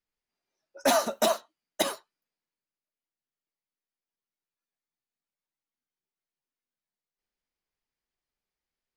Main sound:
cough